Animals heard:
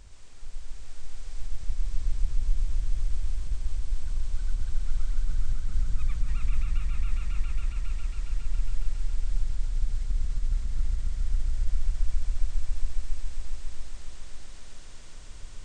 Band-rumped Storm-Petrel